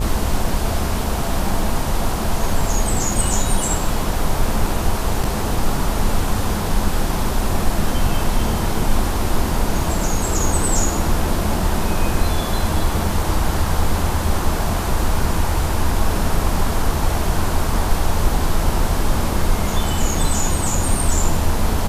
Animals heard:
Blackburnian Warbler, Hermit Thrush